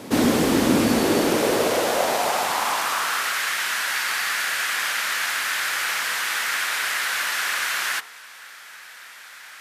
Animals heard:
Black-throated Green Warbler